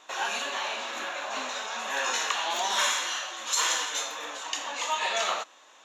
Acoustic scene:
restaurant